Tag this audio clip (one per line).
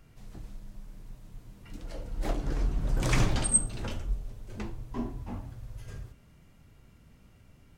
ambience
close
doors
down
elevator
entering
machine
open
slide
steps
up